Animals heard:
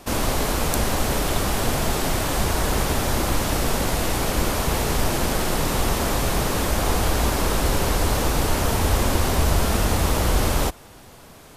Golden-crowned Kinglet